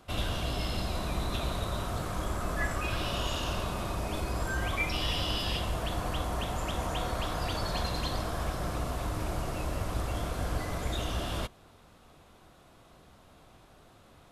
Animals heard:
Northern Cardinal, Red-winged Blackbird